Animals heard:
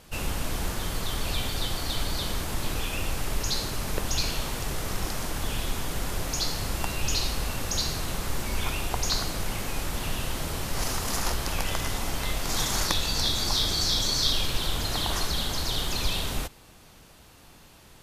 Hermit Thrush, Least Flycatcher, Ovenbird, Red-eyed Vireo